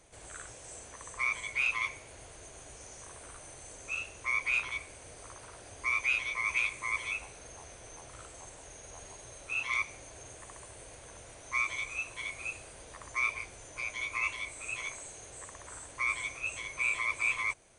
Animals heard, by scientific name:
Boana albomarginata, Phyllomedusa distincta